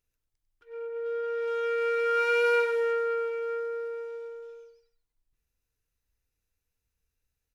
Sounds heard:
wind instrument and woodwind instrument, musical instrument, music